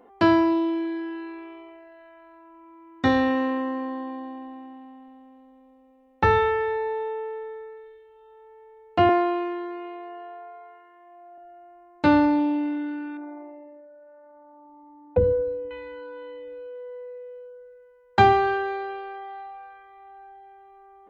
G Major MixoLydian